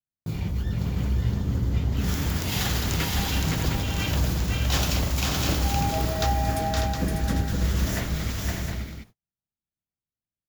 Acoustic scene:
elevator